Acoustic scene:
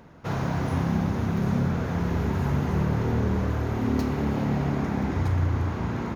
street